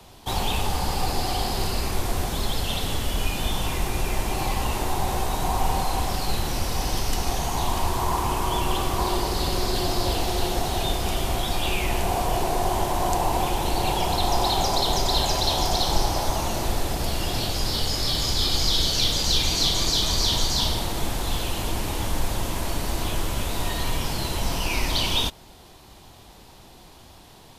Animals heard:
Black-throated Blue Warbler, Ovenbird, Pine Warbler, Red-eyed Vireo, Veery